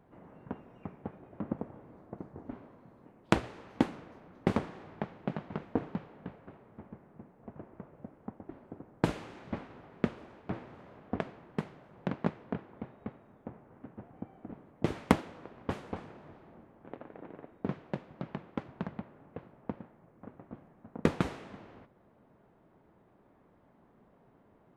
Salute fireworks on 9-th may
9-th, firework, fireworks, may, salut, salute